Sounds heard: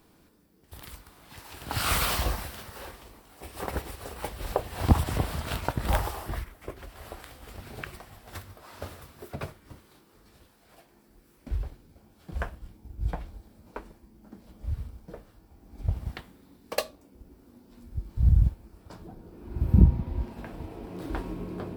door open close, footsteps, light switch